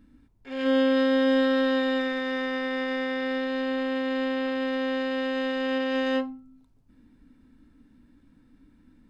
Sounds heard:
bowed string instrument, musical instrument, music